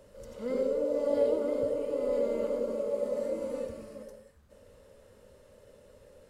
Spooky Singing Choir
I recorded myself singing a few random notes and combined them, then editing them. They came out to sound like an interesting spooky choir of voices.
multiple-voices, vocal, spooky, voices, sing, vocals, voice, singing-choir, singing, choir